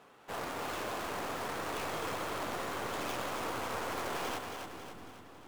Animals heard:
Red-eyed Vireo